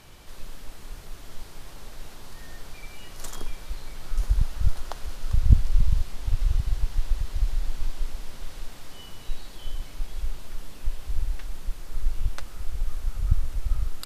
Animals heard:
American Crow, Hermit Thrush